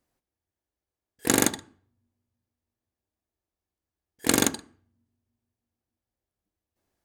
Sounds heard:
tools